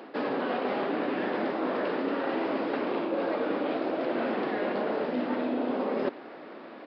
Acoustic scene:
crowded indoor